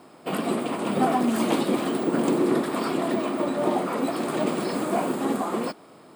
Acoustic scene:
bus